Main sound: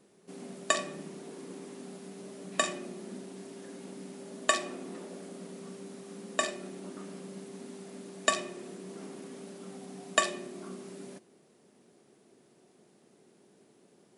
drip